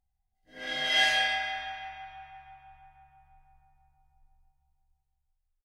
Cymbal recorded with Rode NT 5 Mics in the Studio. Editing with REAPER.
beat, bell, bowed, china, crash, cymbal, cymbals, drum, drums, groove, hit, meinl, metal, one-shot, paiste, percussion, ride, sabian, sample, sound, special, splash, zildjian